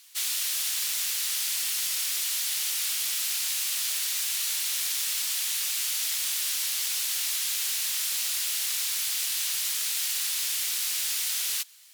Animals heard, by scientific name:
Chorthippus biguttulus